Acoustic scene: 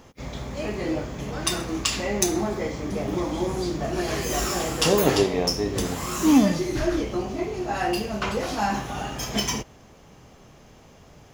crowded indoor